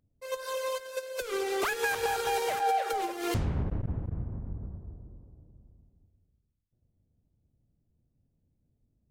W.I.O.dubstep loop007
dubstep, drums, drum, synthesizer, electro, bass, synth, loop